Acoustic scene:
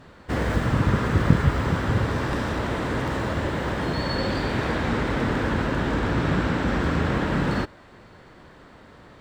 street